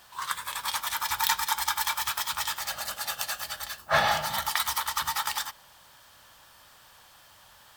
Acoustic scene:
restroom